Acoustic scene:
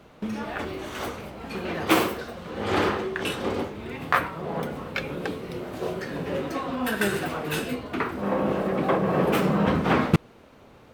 restaurant